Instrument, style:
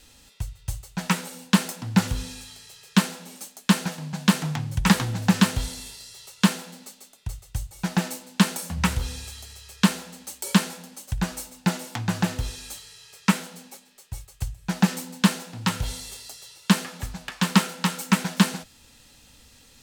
drum kit, rock